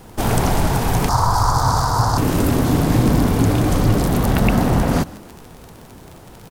tidepool close
Close in recording of a small pocket of a tide pool. Waves & barnacles. Recorded w/ D-50 internals, in XY.
roar, close, ocean, beach, surf, field-recording, waves